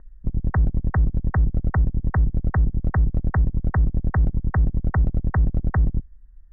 Psytrance Kick and Bass Loop